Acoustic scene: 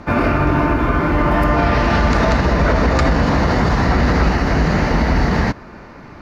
residential area